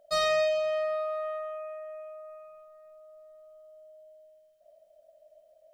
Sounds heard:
keyboard (musical), musical instrument, music